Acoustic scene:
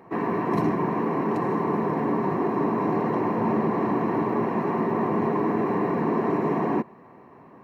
car